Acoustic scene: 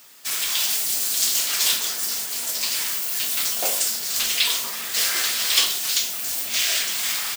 restroom